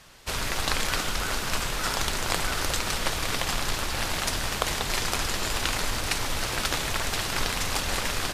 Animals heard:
American Crow